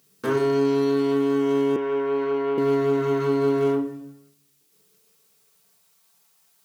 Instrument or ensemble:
contrabass